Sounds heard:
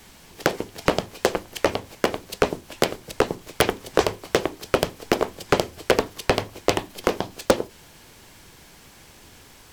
run